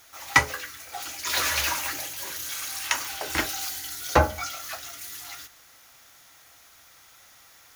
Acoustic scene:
kitchen